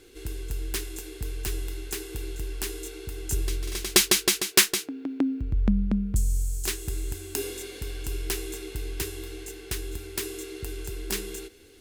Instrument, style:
drum kit, latin